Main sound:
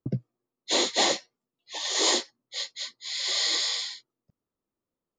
sniff